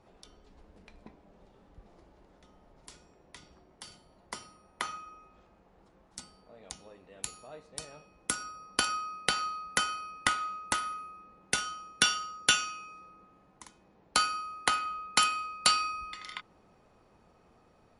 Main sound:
hammer